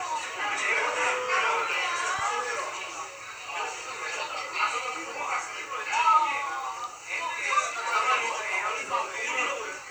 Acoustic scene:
restaurant